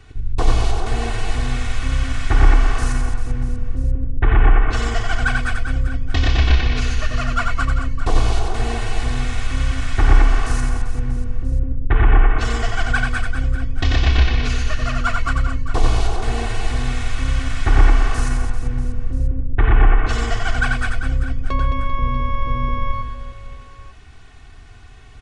STIRRING UP A NUTTER
A simple tune which is different but catchy. I was going to title it "Rumour has it this is your mentality" or "I heared you
muttering", but I did consider "News to me", but then again "Don't Panic" or "Army of Nutters" and finally "London Ghost Train". I hope you enjoy it as much as I have enjoyed making it.
- recorded and developed August 2016.
trance, electronic, electro, bounce, rave, drum, game, club, ambient, dub-step, drum-bass, glitch-hop, hypo, waawaa, blippy, game-tune, intro, effect, synth, experimental, loop, dub, beat, bass, dance, loopmusic, gaming, Bling-Thing, techno